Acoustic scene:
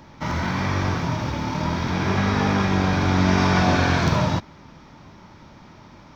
residential area